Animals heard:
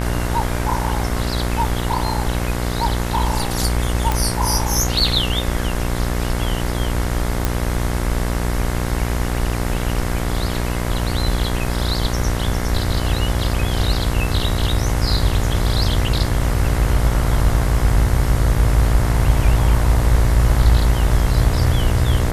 Brimstone Canary, Ring-necked Dove